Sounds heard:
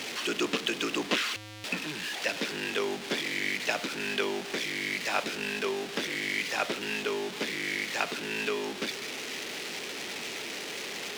singing, human voice